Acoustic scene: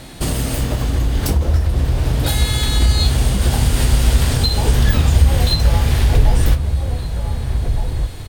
bus